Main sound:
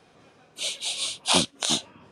sniff